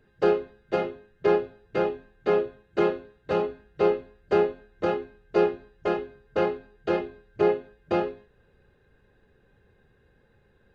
BC 117 Fm PIANO 1
Roots, HiM, Rasta, onedrop, DuB, Jungle, Reggae